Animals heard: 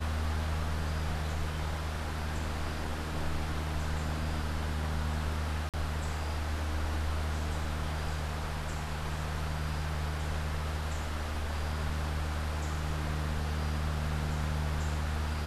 Rufous-capped Warbler